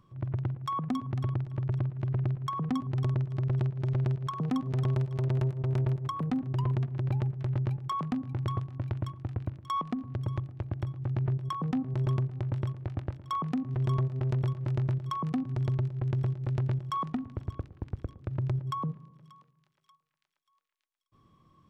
stsh 133 Cm anlg lead arp 9doAi
Analog monosynth recorded in my studio. Applied some light reverb, delay, and sidechain compression.
analog, techno, arp, sequence, Synth, melodic